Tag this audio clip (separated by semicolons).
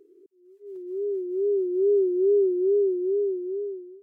animation; Japan; Japanese; movie; film; cartoon; video; game